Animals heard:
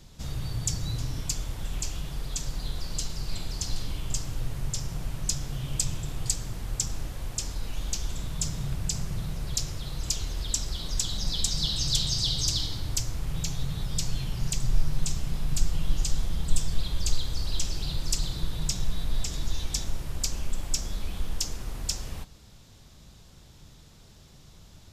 Black-capped Chickadee, Black-throated Blue Warbler, Black-throated Green Warbler, Ovenbird, Red-eyed Vireo